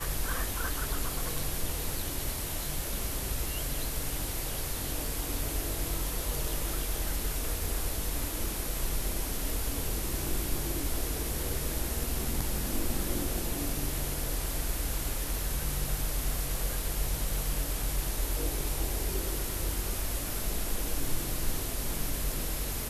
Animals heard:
Erckel's Francolin